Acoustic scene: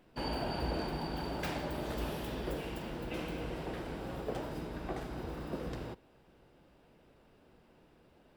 subway station